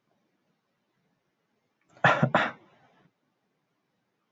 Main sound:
cough